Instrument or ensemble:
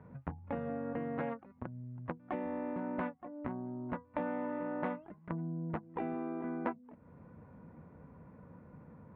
acoustic guitar